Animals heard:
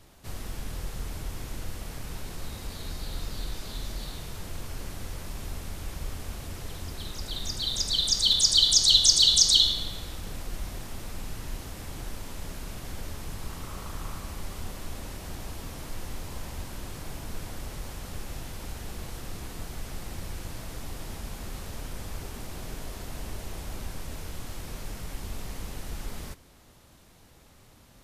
Hairy Woodpecker, Ovenbird